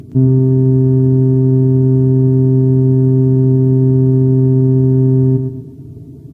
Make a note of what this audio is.
TX81z wave4
A raw single oscillator tone from a Yamaha TX81z. Also sort of a sine/square wave mix.
loop, sample, synth, synthesis, tone, tx81z, yamaha